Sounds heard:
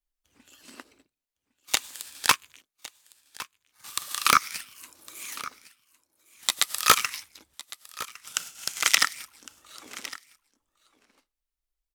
chewing and mastication